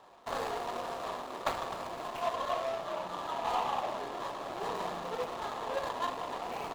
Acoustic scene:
cafe